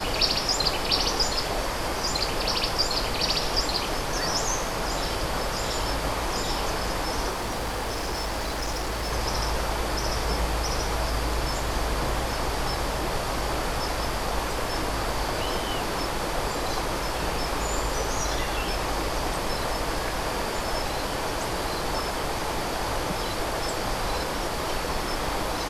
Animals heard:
Cabanis's Wren, Yellow-bellied Elaenia